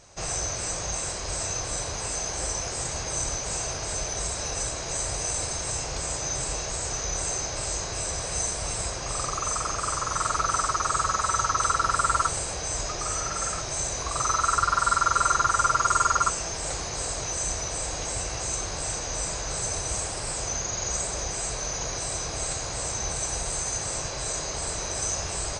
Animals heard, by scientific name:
Rhinella ornata